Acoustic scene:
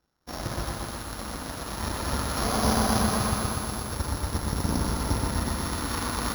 street